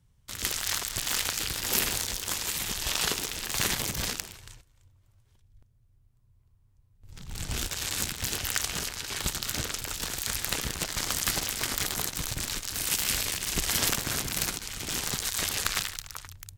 Crunching Sound
This is my first sound I've done. What I use to make the sound was a plastic ziplock bag and just crunching it around.
cracker, crunch, crush